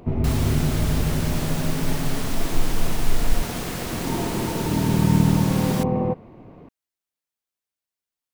ambience music suitable for horror scenes
horror, omen